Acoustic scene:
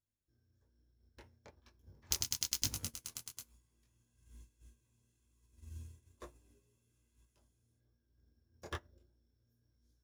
kitchen